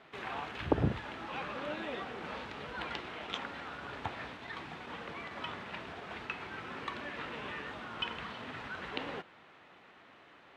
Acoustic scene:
park